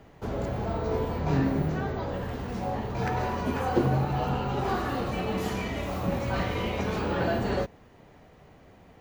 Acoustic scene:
cafe